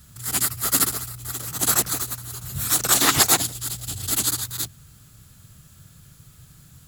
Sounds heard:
writing, domestic sounds and home sounds